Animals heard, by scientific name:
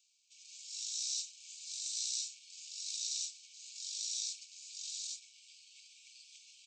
Neotibicen robinsonianus